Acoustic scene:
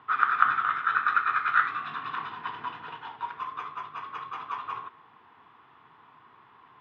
restroom